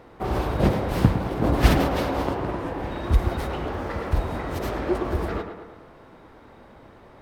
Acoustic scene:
subway station